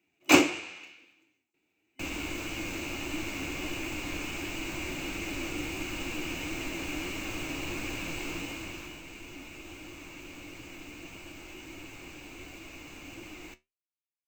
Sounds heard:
car, motor vehicle (road), vehicle